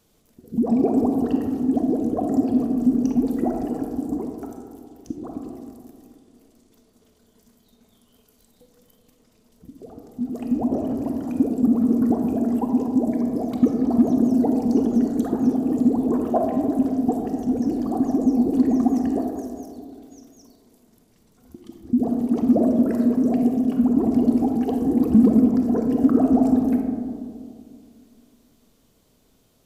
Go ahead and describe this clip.
Bubbles of a little underground stream below a rock in the forest near Bolzano/Italy, H2 built-in micro
bubble, bubbles, creek, field-recording, nature, river, stream, water